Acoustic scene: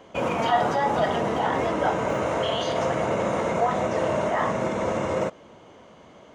subway